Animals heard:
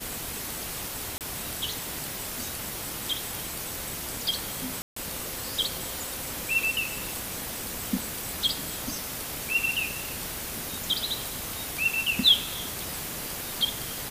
Red-backed Scrub-Robin